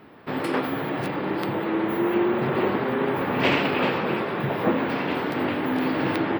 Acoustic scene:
bus